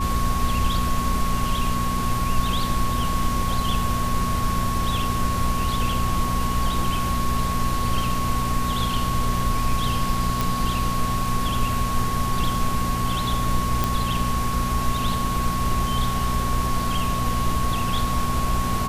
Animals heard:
Red-eyed Vireo